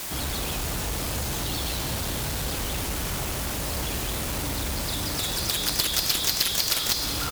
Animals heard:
American Crow, Black-capped Chickadee, Brown Creeper, Ovenbird, Red-eyed Vireo